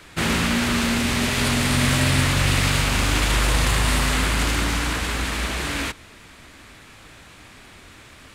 Cars driving slush road
Wet city street. Snow and rain. Dirt, mud and slush. Cars driving on the road.
Recorded: 14-06-2013.
XY-stereo, Tascam DR-40, deadcat